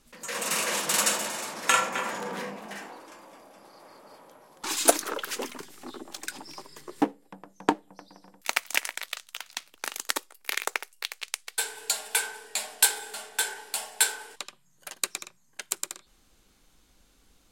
Formatted for use in the Makenoise Morphagene eurorack module. These live acoustic recordings i made with a Sony PCM M10 around my house / farm in Thailand. They concentrate on the percussive hits, scrapes, cuts, frogs, insects, water wells, metal farm things, gongs, railings, fans, crushed snail shells, creaks, dogs, drips and clicks. Useful for musique concrete artists.